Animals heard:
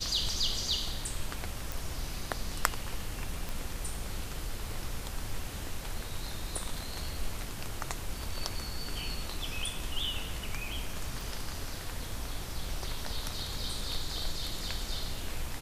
Black-throated Blue Warbler, Black-throated Green Warbler, Ovenbird, Scarlet Tanager